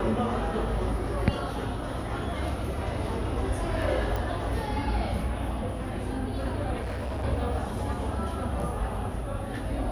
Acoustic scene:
cafe